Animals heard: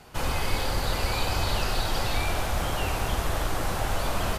American Robin, Eastern Wood pewee, Ovenbird, Pine Warbler